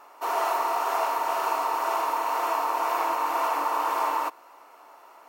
ЗАБ лонг хай
sample to the psychedelic and experimental music.
AmbientPsychedelic, ExperimentalDark, Noise